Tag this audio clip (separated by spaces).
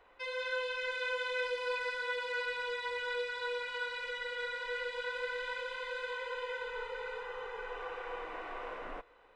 door stretched-sound eerie scary squeak drone processed unsettling artificial horror stretched long